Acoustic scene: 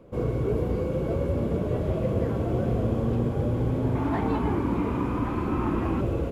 subway